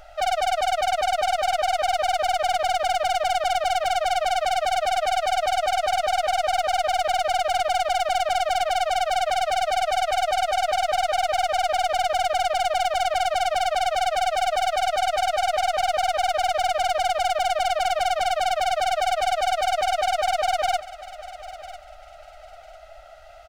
Netherland NordLead 3 3
3, nordlead